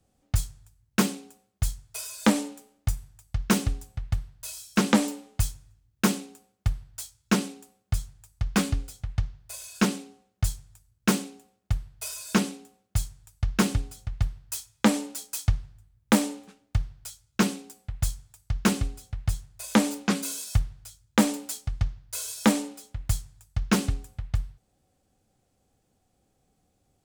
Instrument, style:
drum kit, funk